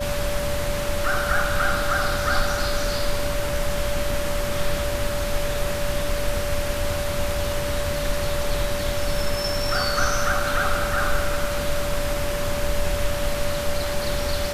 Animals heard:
American Crow, Black-throated Green Warbler, Ovenbird, Red-eyed Vireo